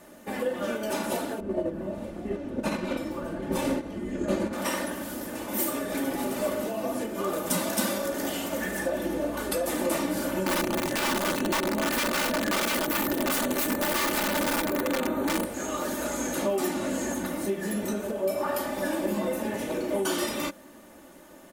somwere in Turkey sitting in a cafe and listening to the sounds....:)